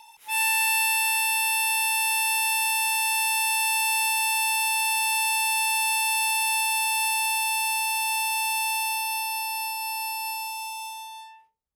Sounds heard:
harmonica, musical instrument, music